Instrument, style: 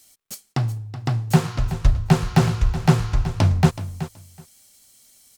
drum kit, rock